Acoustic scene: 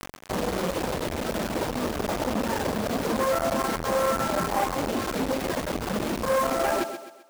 subway station